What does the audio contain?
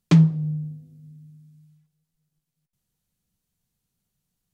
High Tom Of God Wet 004
tom, kit, set, drumset, pack, realistic, high, drum